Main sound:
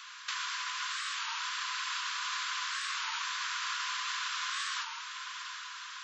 fan